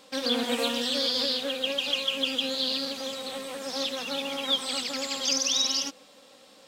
20160325 03.bees.PRIMO
Close up of bees buzzing (one honeybee and one anthophorid bee), birds singing in background. Recorded near Bernabe country house (Cordoba, S Spain) using Primo EM172 capsules into FEL Microphone Amplifier BMA2, PCM-M10 recorder
bees, buzz, field-recording, honeybees, insects, south-Spain, spring